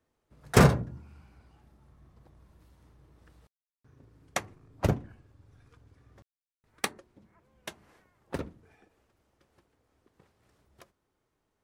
truck pickup door open close real nice slam
pickup, open, truck, slam, close, door